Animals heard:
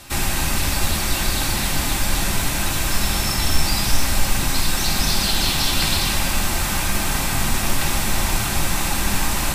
Black-throated Green Warbler, Common Yellowthroat, Northern Waterthrush